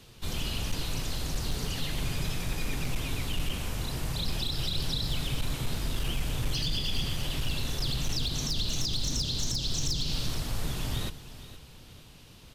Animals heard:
American Robin, Mourning Warbler, Ovenbird, Red-eyed Vireo